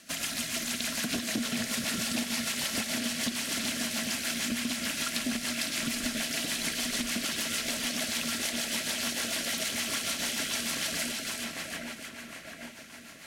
This is the sound of an old tankless toilet, ca. 1945, with a flushometer mechanism being forced to cycle water for an extended period of time after flushing. Recorded with a Zoom H1N and it's internal microphones.